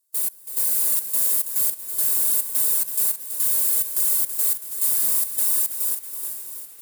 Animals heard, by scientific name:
Barbitistes yersini